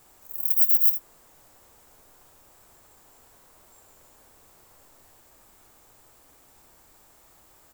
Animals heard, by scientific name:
Callicrania ramburii